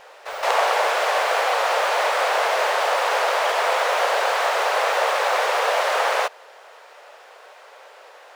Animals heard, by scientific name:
Poecilimon nobilis